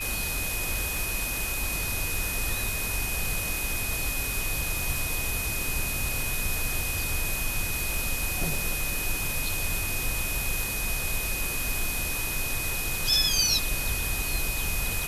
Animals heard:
Hawaiian Hawk